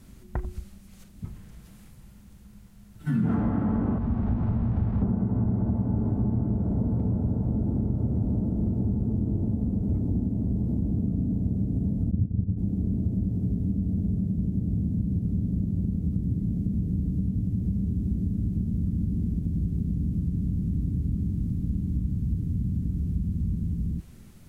piano sfx
Pressed sustain pedal and played on piano's strings inside of it.
Might be used as a horror sound.